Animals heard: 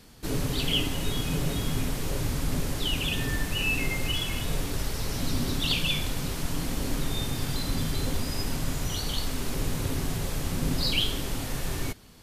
Chestnut-sided Warbler, Hermit Thrush, Red-eyed Vireo